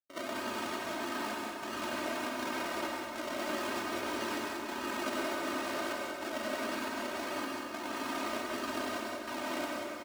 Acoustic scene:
subway